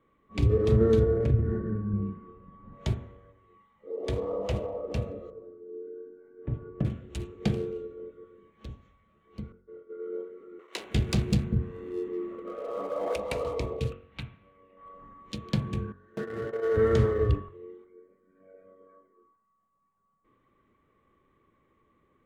Recorded a bunch of my voice samples and banging on a wall using Audio Technia ATR2100
added reverb echo compression and reverse effects on FL Studio
Enjoy!